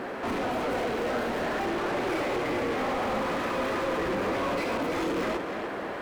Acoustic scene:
crowded indoor